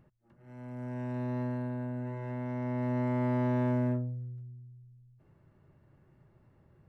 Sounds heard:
bowed string instrument, musical instrument, music